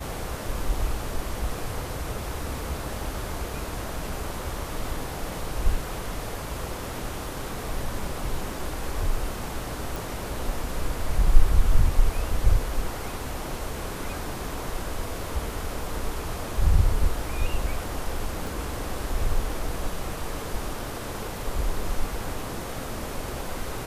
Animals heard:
Steller's Jay